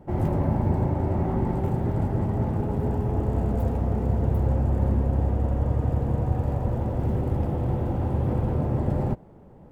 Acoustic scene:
bus